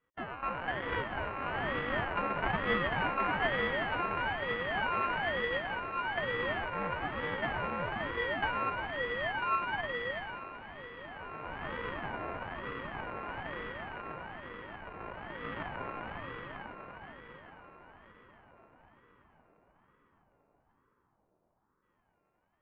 eventsounds3 - intros b
I made these sounds in the freeware midi composing studio nanostudio you should try nanostudio and i used ocenaudio for additional editing also freeware
intros, intro, sound, effect, game, clicks, desktop, click, blip, sfx, application, startup, event, bootup, bleep